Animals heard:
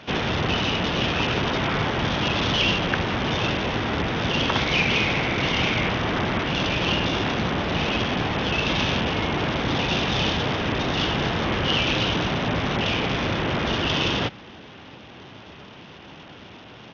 Red-eyed Vireo